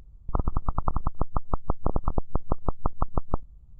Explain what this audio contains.
A few short but strange sounds that came from my magical sound machines. It's like when you slow down white noise.
u, 7, 10, h, t, 5, 6, s, o, n, 0, d, 1, g, 4, c, 8, 3, l, 9, 2